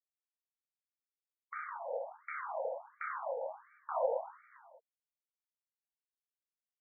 Wanted a drum with deep and soft vibrations, even with long tail and a clean spectra. I designed a small numbers and selected this one. It's on the spot. The cheap microphone I use may not register the wide and clean sound.
made, home, drum